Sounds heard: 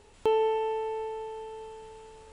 piano, keyboard (musical), musical instrument, music